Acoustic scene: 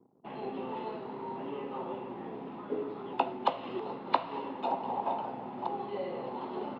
cafe